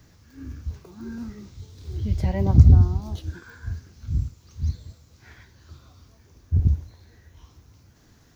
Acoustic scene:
park